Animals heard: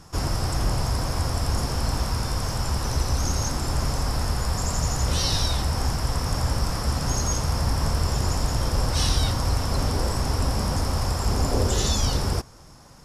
Black-capped Chickadee, Gray Catbird